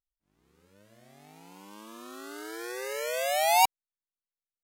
sine pitchbend filtersweep
part of drumkit, based on sine & noise